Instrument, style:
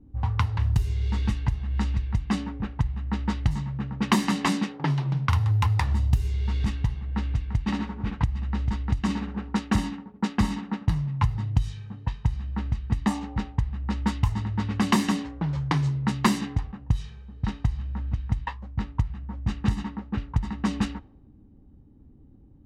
drum kit, latin